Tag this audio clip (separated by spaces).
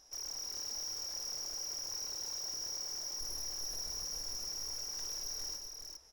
afternoon atmosphere BG brazilian cricket film FX light movie sunny Tascam-HD-P2 wind